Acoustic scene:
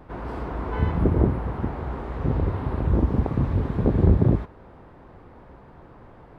street